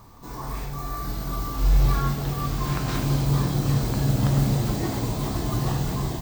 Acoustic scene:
elevator